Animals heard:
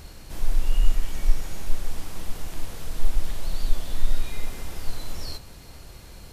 Black-throated Blue Warbler, Brown Creeper, Eastern Wood pewee, Wood Thrush